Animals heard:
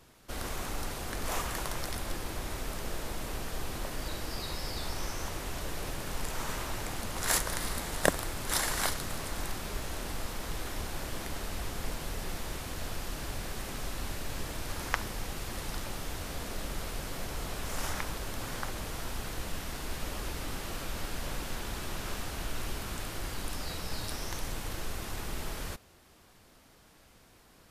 Black-throated Blue Warbler